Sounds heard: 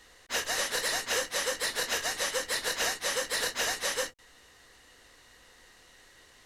breathing, respiratory sounds